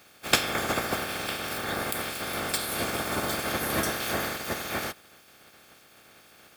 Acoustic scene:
restaurant